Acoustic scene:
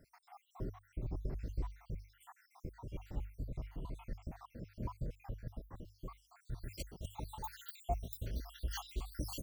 elevator